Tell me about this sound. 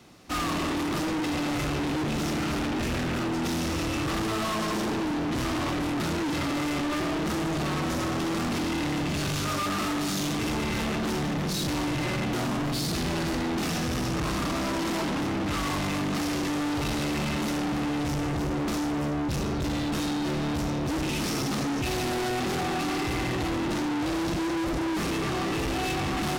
BGrebenshikov concert2
Boris Grebenshikov concert a bit record. Strong distortions on loud sounds.
Recorded with Galaxy Nexus by my friend Denis Nelubin.
Recorded: 23-03-2014, Omsk.
Galaxy-Nexus, Grebenshikov